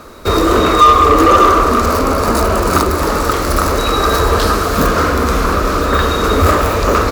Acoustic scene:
subway station